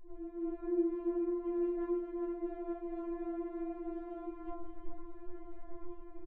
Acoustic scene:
bus